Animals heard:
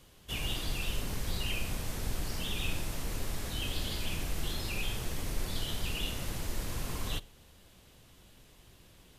Downy Woodpecker, Red-eyed Vireo